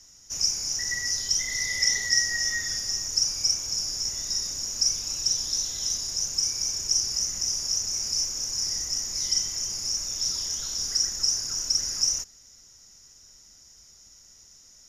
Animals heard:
Black-faced Antthrush, Buff-breasted Wren, Dusky-capped Greenlet, Hauxwell's Thrush, Plumbeous Pigeon, Yellow-margined Flycatcher